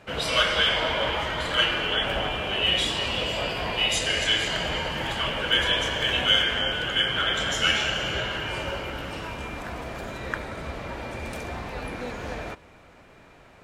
Paddington train station ambience
Ambient noise from Paddington train station, London. Featuring safety announcement, mask mandate announcement and train announcement. Recorded on iPhone 8. Edited with Audacity and ProTools
crowd, station, paddington, London, ambience, announcement, train, field-recording